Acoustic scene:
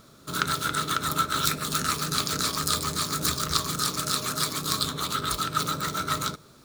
restroom